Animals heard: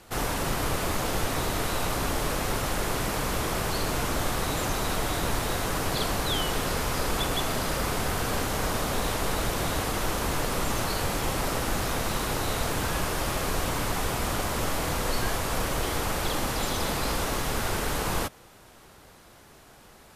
Dusky Flycatcher, Fox Sparrow, Mountain Chickadee, Mountain Quail